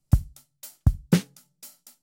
Funky Beat Half Time
120-bpm, Half-time, Loop, Rock